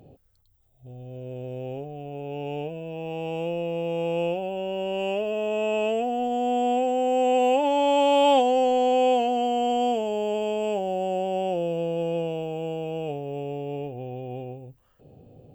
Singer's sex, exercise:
male, scales